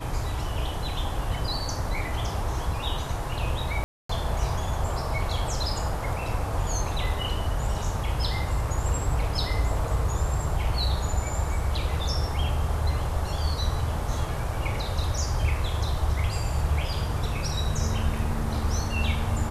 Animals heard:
Gray Catbird